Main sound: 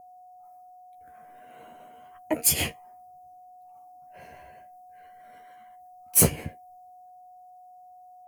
sneeze